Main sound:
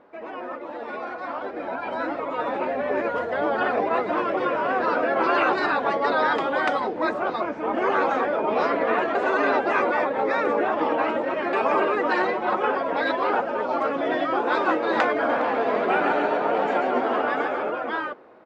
shout